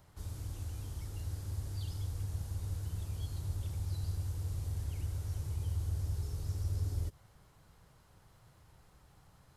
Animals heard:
Gray Catbird